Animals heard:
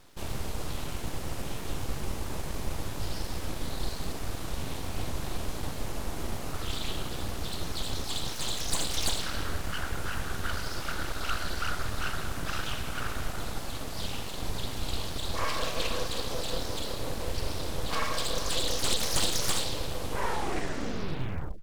American Crow, Eastern Wood pewee, Ovenbird, Red-eyed Vireo